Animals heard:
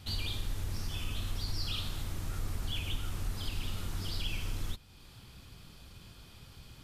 American Crow, Red-eyed Vireo